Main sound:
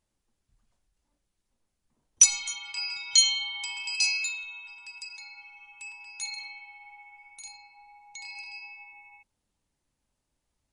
bell